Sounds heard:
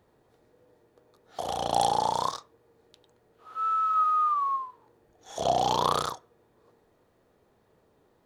breathing, respiratory sounds